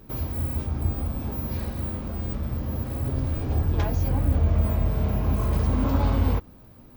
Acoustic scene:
bus